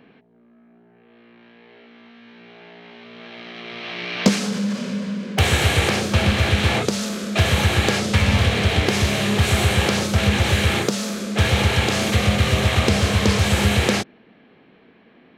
Metal Song Short15
Metal beat Short 15
Wrote/Recorded a metal guitar, bass, drums section at 240-bpm.
Guitar recorded direct into a Scarlett 18i20 then used Guitar Rig 5 plugin from Native Instruments.
EZBass for bass.
EZdrummer for drums.
Additional notes:
-12.4 LUFS integrated
-0.1 dB True Peak Max.
hope this helps and is useful for your next project.
cheers,